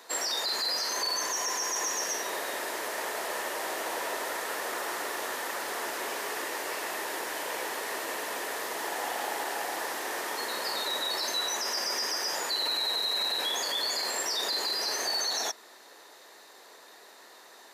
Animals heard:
Eastern Wood pewee, Hairy Woodpecker, Winter Wren